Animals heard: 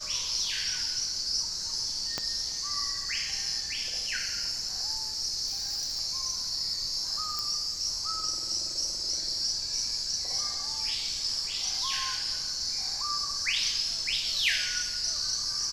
Black-faced Antthrush, Dusky-capped Greenlet, Hauxwell's Thrush, Red-necked Woodpecker, Screaming Piha, Thrush-like Wren, Wing-barred Piprites